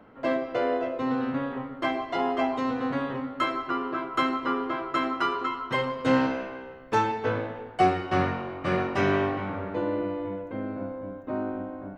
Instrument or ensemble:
solo piano